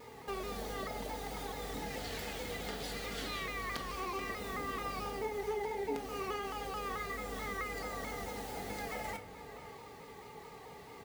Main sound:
mosquito